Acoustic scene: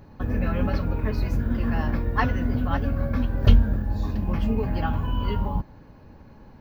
car